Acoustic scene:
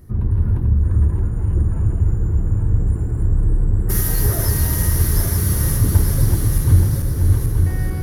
bus